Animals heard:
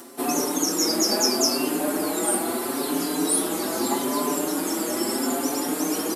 Common Tody-Flycatcher, Slate-throated Redstart